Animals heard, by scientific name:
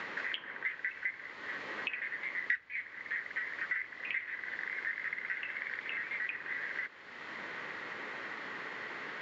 Boana bischoffi, Sphaenorhynchus surdus